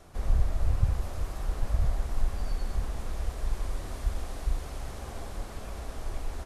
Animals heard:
Red-winged Blackbird